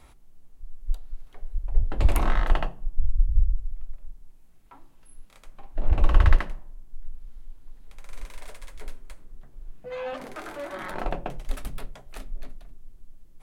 a creaky door opening and closing several times.